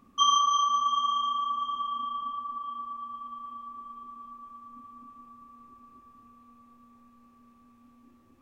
Meditation bell, sped up, with two hits.
bell, double, pitch-shift